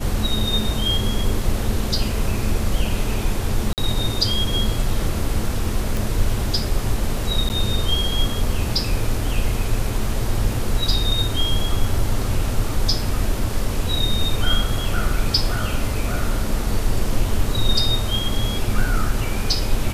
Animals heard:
American Crow, American Robin, Black-capped Chickadee, Scarlet Tanager